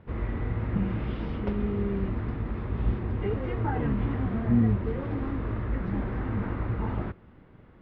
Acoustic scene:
bus